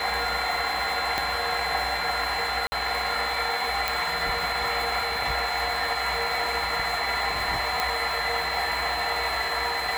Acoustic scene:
restroom